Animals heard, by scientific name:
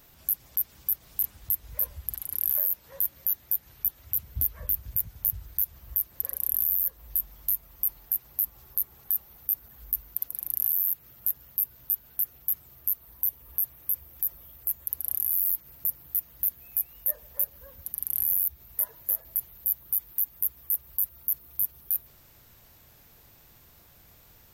Kikihia muta